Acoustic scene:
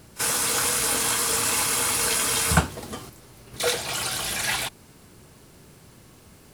kitchen